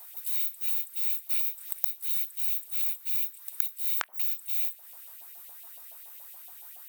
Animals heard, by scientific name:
Uromenus brevicollis